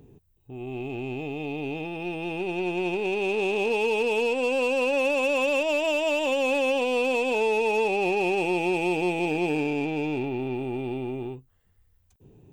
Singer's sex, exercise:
male, scales